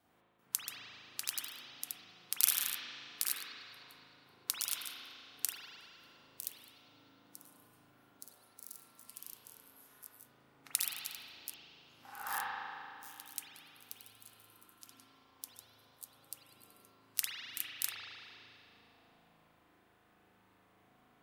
CRT Screen Static Sparks
Me rubbing my hand on a medium-sized, powered-on CRT television, producing static-electricity sparks.
Noise-reduced. Trimmed to remove dead air and unusable audio. Notch filtered at 15660Hz to remove the CRT whine, then high-pass filtered (48dB) at 100Hz to remove handling noise (additional HPF'ing may be possible, depending on which part you end up using).
Recorded with handheld ZOOM H1 several inches/centimeters away from the screen.
electric, electrical, electricity, quiet, small, spark, sparks